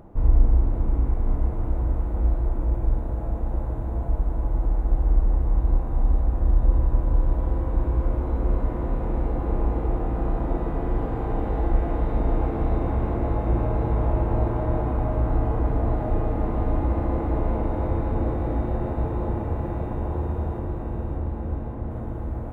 A creepy dark ambience sound made from an old recording of a big tree waving in harsh wind. I gave it a lot of reverb and roomtone and then applied a vocoder which gave it a kind of rumbling effect with a lot of bass.
Ambiance, Ambience, Ambient, Atmosphere, Audacity, Background, Cinematic, Creepy, Dark, DR-40, Drone, effect, Film, Horror, Movie, noise, Processing, Scary, suspense, Tascam, Travel, wind